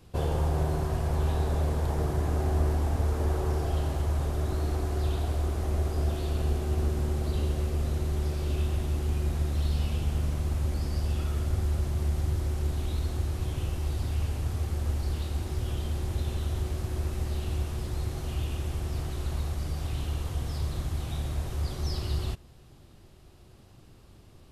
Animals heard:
American Goldfinch, Red-eyed Vireo